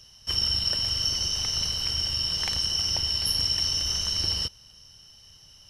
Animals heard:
White-eared Ground-Sparrow